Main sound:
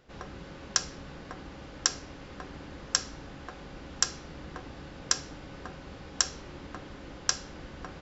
valve